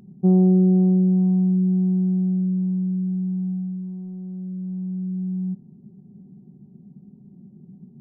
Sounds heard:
bass guitar, guitar, plucked string instrument, musical instrument, music